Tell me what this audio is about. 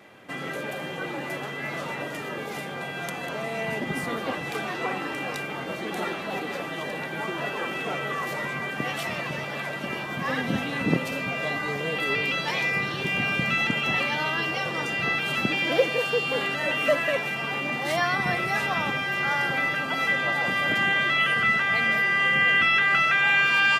Rome Ambulance
Ambulance pass-by in Rome
ambulance, city, field-recording, Rome, street, traffic